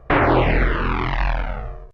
BASS SYNTH PHASE STAB IN E 01
A bass synthesizer stab with phasing/chorus. Quite an aggressive sound, might work for a bassline or something.
bass, key-of-e, oscillator, phasing, stab, sync, synth